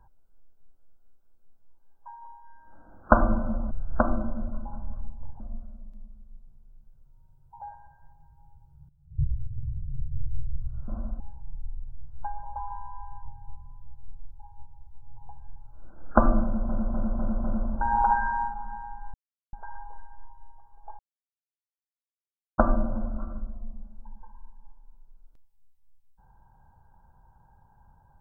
horror ambient factory
Sound of chains and the ticking on an iron rail mixed together and proccesed. Creates the sound of a creepy factory perfect for horror themed projects.
Sounds recorded with a phone and edited with audacity.
horror, sinister, factory, thrill, anxious, suspense, haunted, scary, creepy, terrifying, spooky, ambient